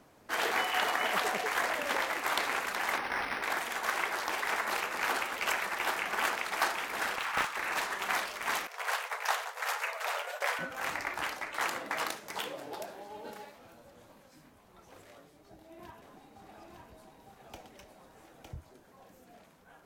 people gathered and applauding